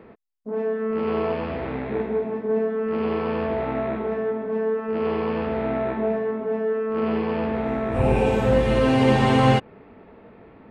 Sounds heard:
singing, musical instrument, human voice, music